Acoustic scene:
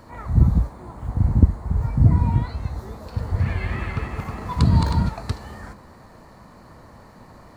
park